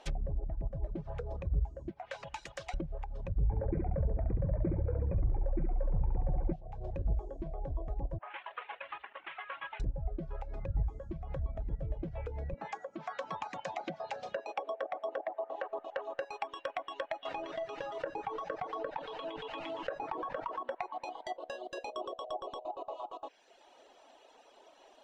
Outro-10-EP
130, 130-bpm, 130bpm, closing, college, creative, end, ending, film, finale, free, movie, music, outro, pattern, production, school, sequence, strings, work, works